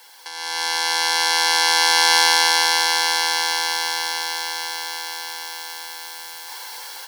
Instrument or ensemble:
clavisynth